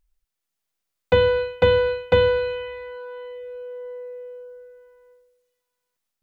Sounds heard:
piano, keyboard (musical), musical instrument, music